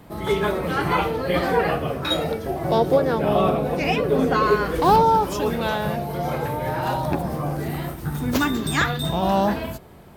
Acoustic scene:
crowded indoor